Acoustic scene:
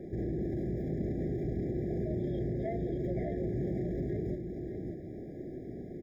subway